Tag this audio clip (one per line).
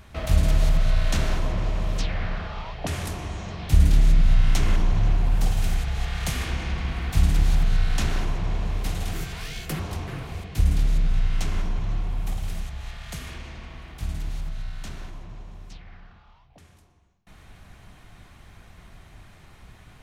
Action
Horror
Scary
Scream
Sub